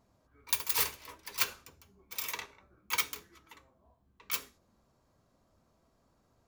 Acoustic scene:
kitchen